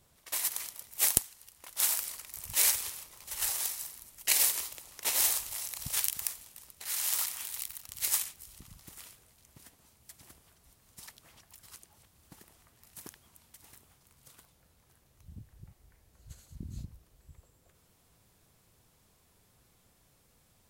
Walking through forest
Sounds of walking in the forest in Poland. Walking on the path, on the leaves (with some sticks breaking) and in some mud.
wood, footsteps, walk, mud